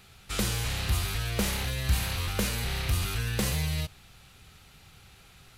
Quick little thing made in logic pro X with a custom synth guitar and the smash kit.